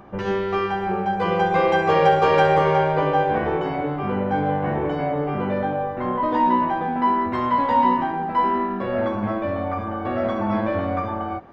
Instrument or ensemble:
solo piano